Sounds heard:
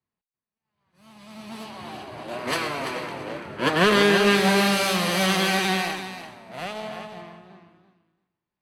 motorcycle, motor vehicle (road), vehicle